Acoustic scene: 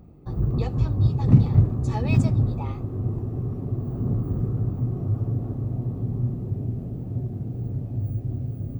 car